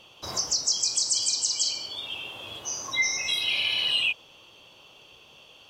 pine lake SF may2017
Pine Lake San Francisco 5/2017
field-recording, spring, forest, birdsong, ambiance, nature, bird, ambience, ambient, birds